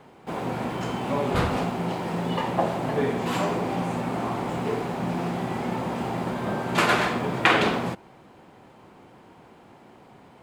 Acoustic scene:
cafe